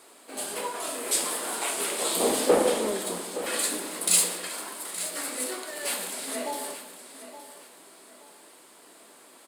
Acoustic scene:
kitchen